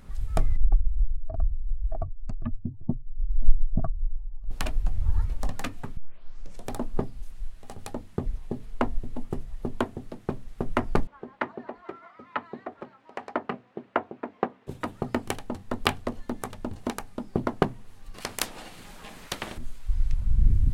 WoodDesk rithm
percussion on a wood desk